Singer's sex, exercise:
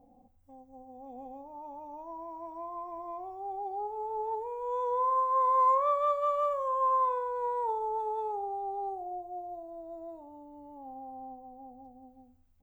male, scales